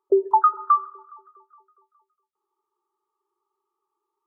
App Ui Sound
achievement, app, application, computer, machine, mobile, robot, windows